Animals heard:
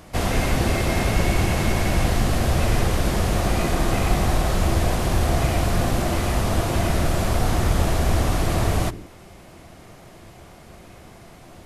White-breasted Nuthatch